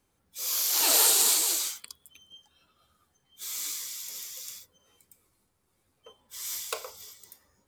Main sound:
sniff